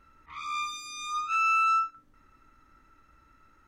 A squeezing door